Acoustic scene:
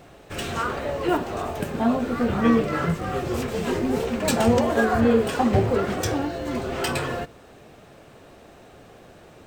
elevator